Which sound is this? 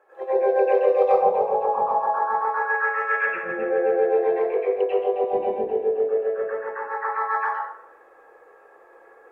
Arp2Soft
Created with a miniKorg for the Dutch Holly song Outlaw (Makin' the Scene)
ambient, synth, electronic, loop, rhythmic, dance, psychedelic, atmosphere, pad, dreamy